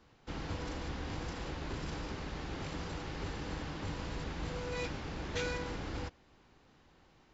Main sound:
slide rail